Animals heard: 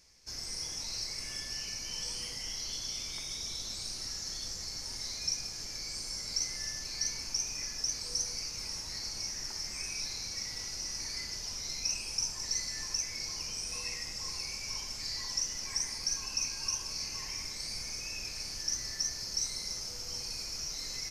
Amazonian Trogon, Collared Trogon, Dusky-throated Antshrike, Hauxwell's Thrush, Purple-throated Fruitcrow, Spot-winged Antshrike, unidentified bird